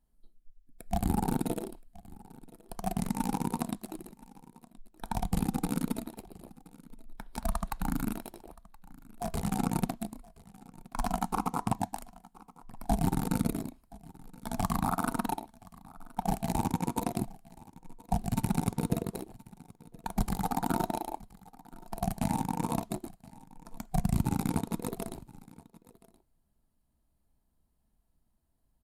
Playing with the comb